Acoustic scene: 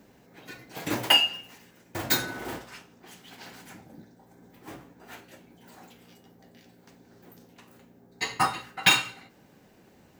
kitchen